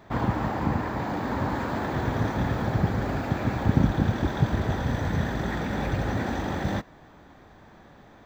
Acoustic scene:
street